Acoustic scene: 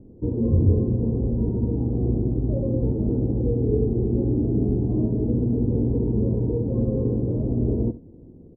cafe